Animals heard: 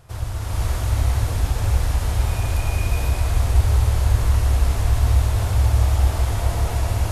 Blue Jay